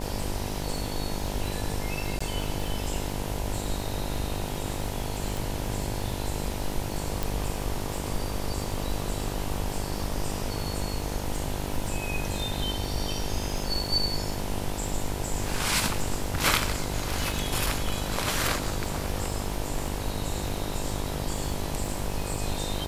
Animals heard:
Black-throated Green Warbler, Eastern Chipmunk, Hermit Thrush, Red-eyed Vireo, Winter Wren, Yellow-bellied Sapsucker